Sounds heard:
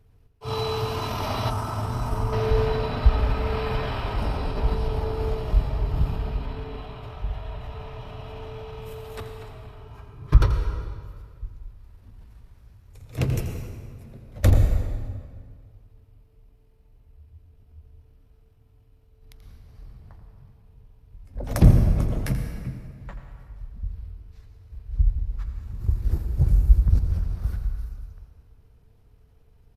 door open close, footsteps, vacuum cleaner, window open close